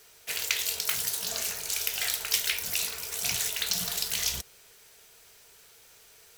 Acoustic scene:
restroom